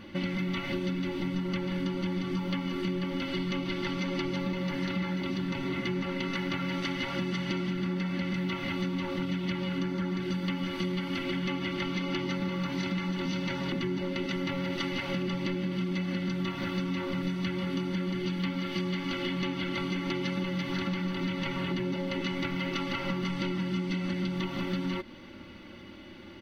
tapehead dulcimer LONG LOOP
Here's another Loop created with my experimental one string Dulcimer using an old casstte player head as a pickup. This one's a long ambient loop that can be used as a backing track or chopped up. The sound was created using numerous vst effects in reaper. It's always great to hear what other people create too :0)
ambient, dulcimer, loop